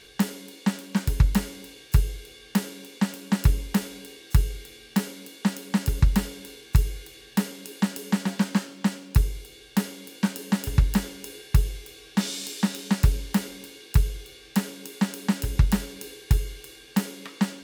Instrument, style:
drum kit, rock